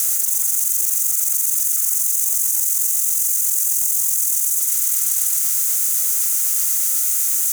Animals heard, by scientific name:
Tettigonia cantans